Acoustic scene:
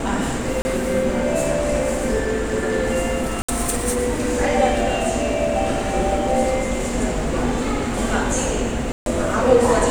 subway station